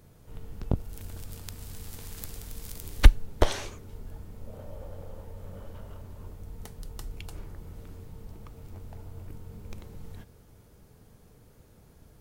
I recorded me smoking in my room (it still smells bad). Very closely mic'ed, got alot of tabacco burning sounds quite cleanly. Recorded with Sennheiser MKH8040 into focusrite saffire pro14. Enjoy!
smoking, burn, cigarette, drag, tabacco